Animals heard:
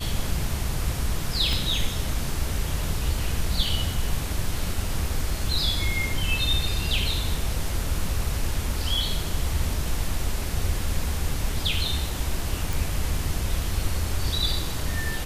Blue-headed Vireo, Hermit Thrush